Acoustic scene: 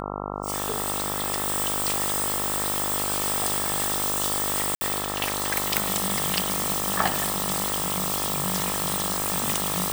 restroom